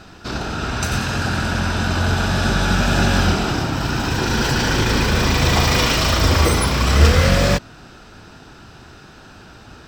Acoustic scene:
residential area